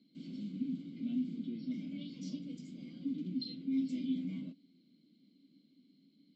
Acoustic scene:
bus